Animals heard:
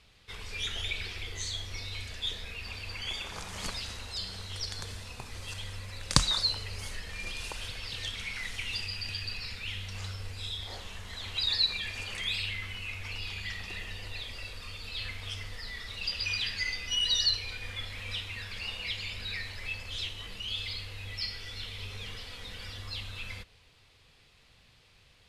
Apapane, Hawaii Akepa, Iiwi, Red-billed Leiothrix